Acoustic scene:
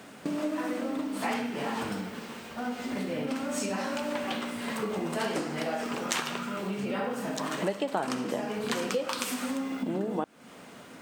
crowded indoor